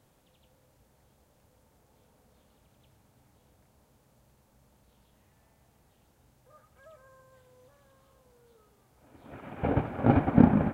Thunderstorm reached Pécel on 26th July 2012, at 4pm. It produced 4 close lightning. I recorded 3 of them in good quality with my SONY stereo dictaphone.